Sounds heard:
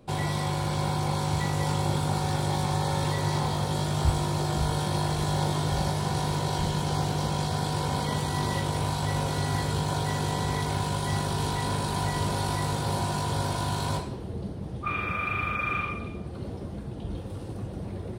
bell ringing, coffee machine, microwave